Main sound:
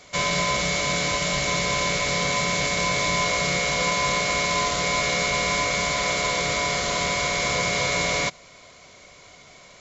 pump